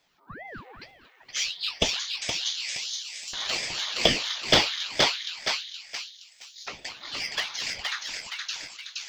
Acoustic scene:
elevator